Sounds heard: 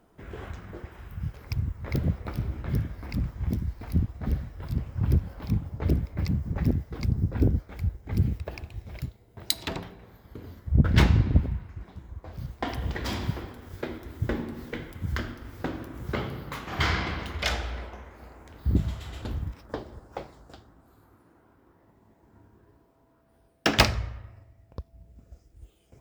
door open close, footsteps